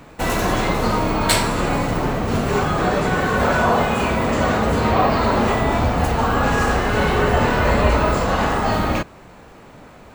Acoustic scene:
cafe